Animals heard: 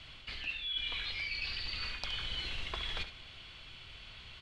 Apapane